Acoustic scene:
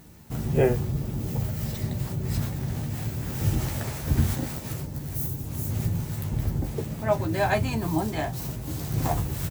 car